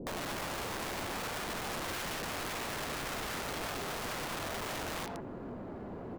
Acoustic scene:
bus